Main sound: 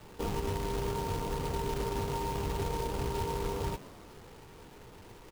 slide rail